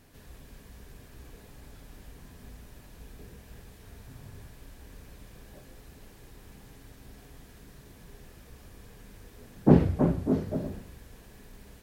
indoors dorm dormitory ambient room tone closed window distant noises neighbours
ambient, noises, tone